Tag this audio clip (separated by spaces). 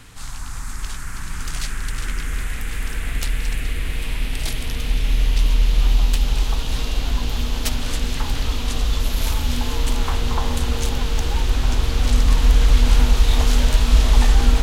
atmosphere processed recording competition earth